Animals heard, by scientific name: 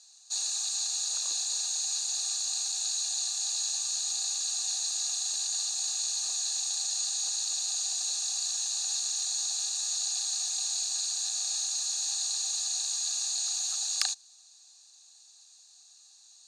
Baetica ustulata